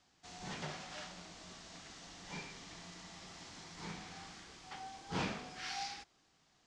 steam-train-leaving-moor-st-station
Stereo recording of a steam train leaving Moor Street station in Birmingham in the direction of Snow Hill station, going into a short tunnel as soon as the engine leaves the platform. 4-6-0 Hall class locomotive pulling a train of vintage carriages. Steam hiss, guard's whistle clearing the driver to leave the platform, coal being shovelled into furnace, piston starts to move, speeds up, train whistle (brief), sound of the steam locomotive fades and carriage bogey noise.
Recorded on a Zoom H2 with built in microphones, in 'mid' sensitivity level, hand held.